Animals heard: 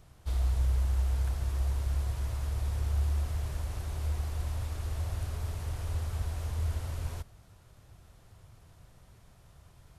Ovenbird